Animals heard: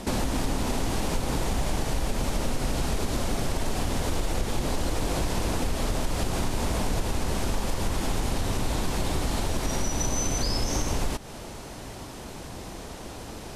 Black-throated Green Warbler